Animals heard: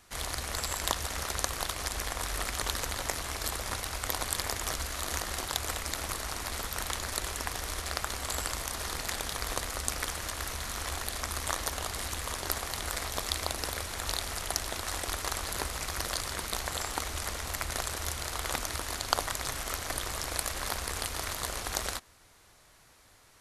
Brown Creeper